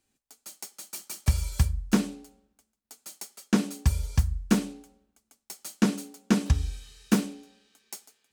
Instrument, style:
drum kit, hiphop